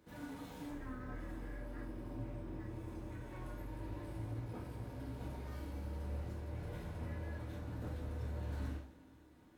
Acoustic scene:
bus